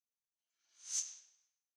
simple whoosh 001
Simple designed whoosh
Sweep, transition, Whoosh